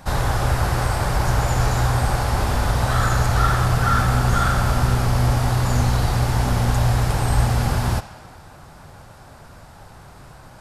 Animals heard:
American Crow